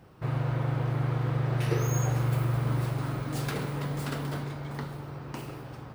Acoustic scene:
elevator